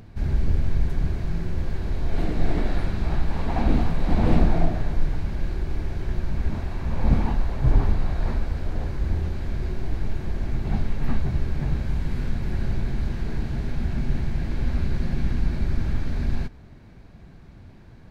double-decker train passenger wiesel austria interior 01
An interior recording inside an austrian double-decker passenger train ("Wiesel").
Recorded with the Sony PCM-D100.
background-sound, wagon, ambient, inside, passenger, atmos, double-decker, pcm-d100, atmosphere, atmo, soundscape, austria, oebb, field-recording, railway, interior, ambience, travel, passenger-wagon, sony, wiesel, train